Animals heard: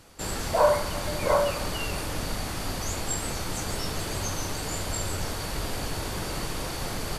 Chestnut-capped Brushfinch, Yellow-backed Oriole